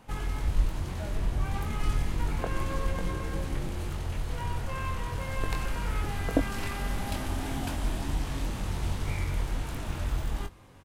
Trompetista Centro Historico
One trumpet player in a streets of Mexico city
Ambiental, Music, Musician, Street-music, Trumpet